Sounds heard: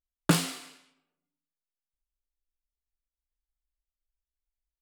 snare drum, drum, percussion, musical instrument, music